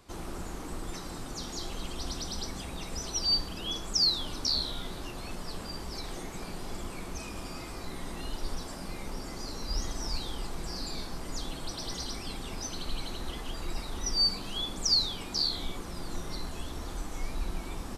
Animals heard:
Rufous-collared Sparrow